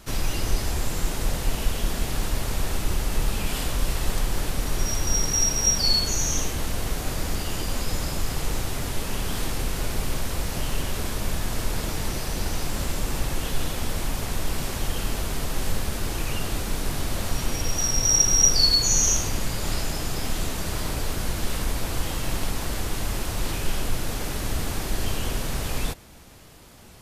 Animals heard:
Black-throated Green Warbler, Northern Parula, Red-eyed Vireo